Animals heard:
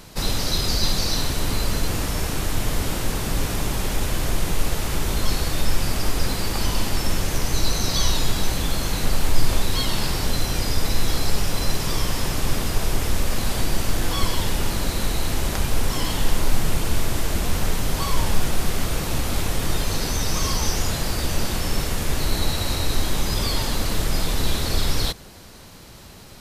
Northern Parula, Ovenbird, Winter Wren, Yellow-bellied Sapsucker